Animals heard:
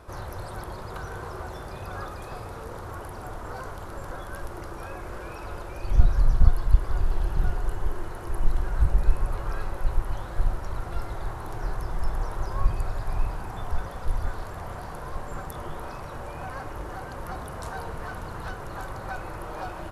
Canada Goose, Tufted Titmouse